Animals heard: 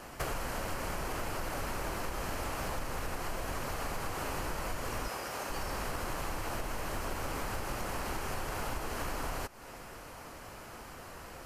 Brown Creeper